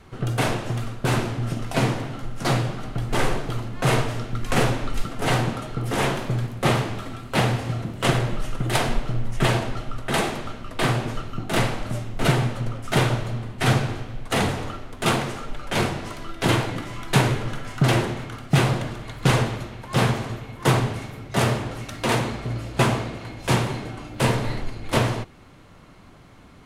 Street protest due to electrical power shutdown, Buenos Aires, Feb. 2015
Aires, batucada, Buenos, gritos, protesta, Riot, street-protest